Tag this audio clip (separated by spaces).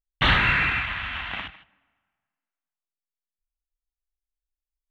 industrial drum-hit processed beat short